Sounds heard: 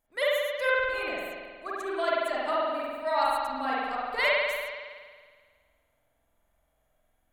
female speech and woman speaking, yell, speech, human voice, shout